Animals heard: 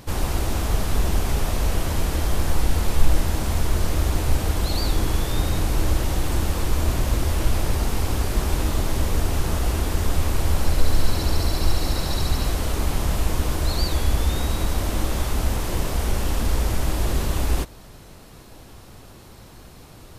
Eastern Wood pewee, Pine Warbler